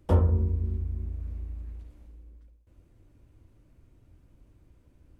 Metal container 3 loud
A hit on a metal container
container, hit, loud, Metal